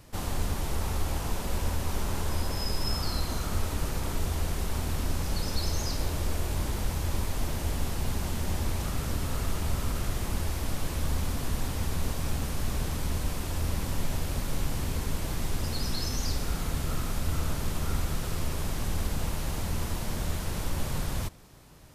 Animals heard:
American Crow, Black-throated Green Warbler, Magnolia Warbler